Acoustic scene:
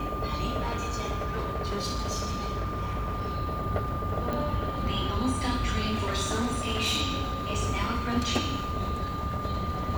subway station